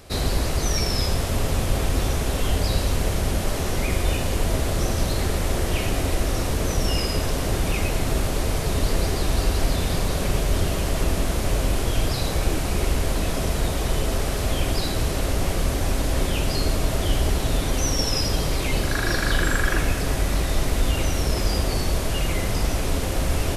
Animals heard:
Red-winged Blackbird, unidentified bird